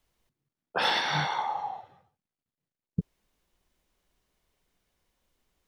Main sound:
sigh